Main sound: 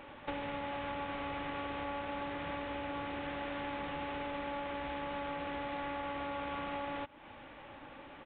fan